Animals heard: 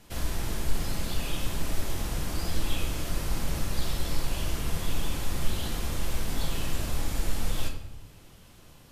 Red-eyed Vireo